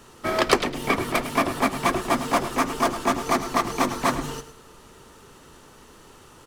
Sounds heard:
printer, mechanisms